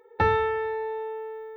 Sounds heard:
piano, keyboard (musical), musical instrument, music